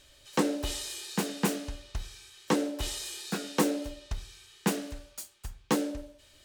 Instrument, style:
drum kit, rock